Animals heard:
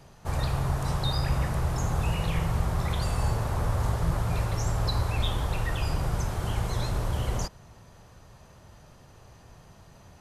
Gray Catbird